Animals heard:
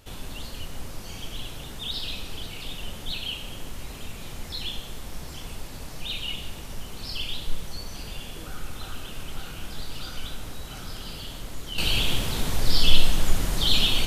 American Crow, Red-eyed Vireo